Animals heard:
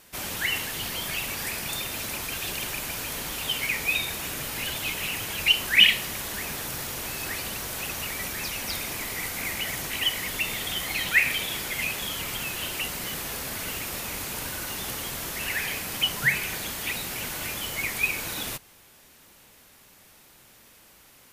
Common Bulbul